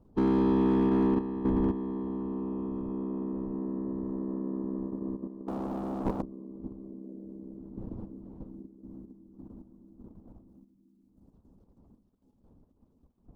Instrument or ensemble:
harpsichord